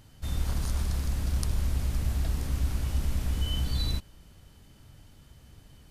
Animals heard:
Hermit Thrush